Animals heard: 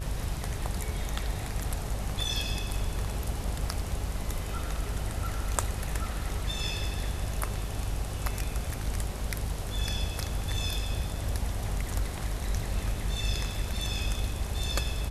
American Crow, Blue Jay, Northern Cardinal